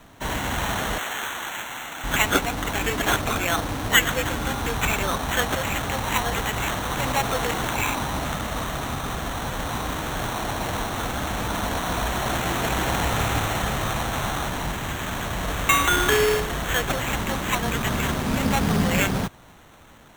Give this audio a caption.
Pedestrian Crossing Seoul
Talking traffic lights recorded near the Seoul Arts Centre, South Korea.